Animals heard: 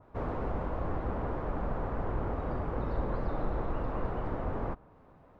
Fox Sparrow